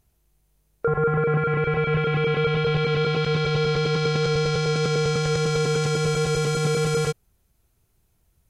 scifi alarm 2 - scifihalytys2
scifi alarm made with nordlead 2 and edited with fostex vf16.
scifi, alerts, imaginary, alarm, synthetic